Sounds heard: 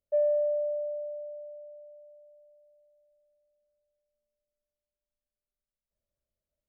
mallet percussion, percussion, musical instrument, music